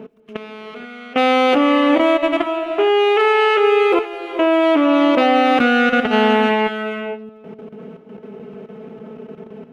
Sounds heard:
wind instrument and woodwind instrument, musical instrument, music